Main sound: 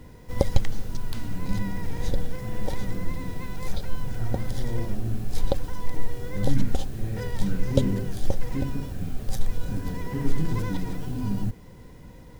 mosquito